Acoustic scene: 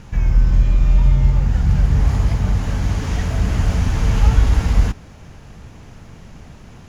car